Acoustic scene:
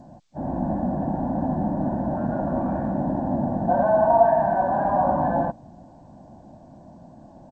subway station